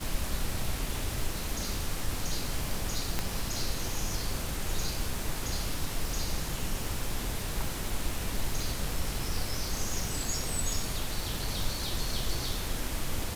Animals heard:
Black-throated Blue Warbler, Blackburnian Warbler, Least Flycatcher, Ovenbird